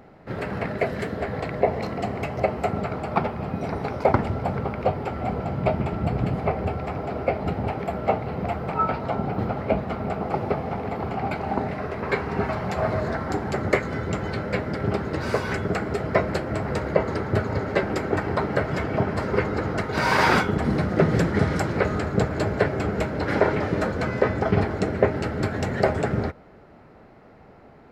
outdoor escalator BART station 24 + Mission streets